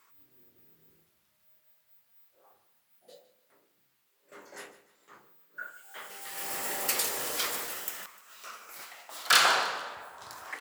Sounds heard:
door open close, footsteps